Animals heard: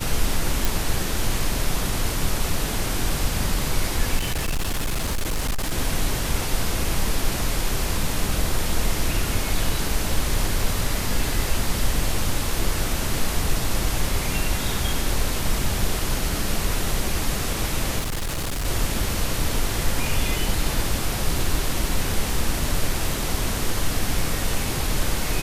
Swainson's Thrush